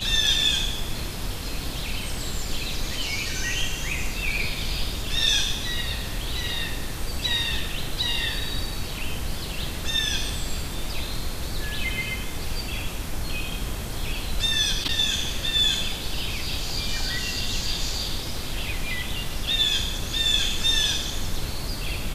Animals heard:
Black-and-white Warbler, Black-throated Blue Warbler, Blue Jay, Eastern Wood pewee, Ovenbird, Red-eyed Vireo, Rose-breasted Grosbeak, Wood Thrush